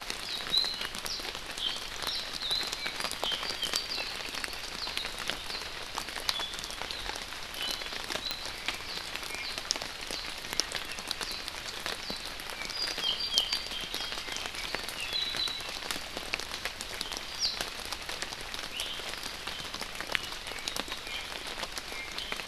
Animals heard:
Apapane, Iiwi, Warbling White-eye